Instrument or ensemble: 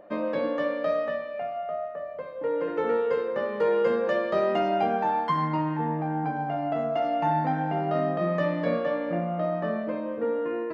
solo piano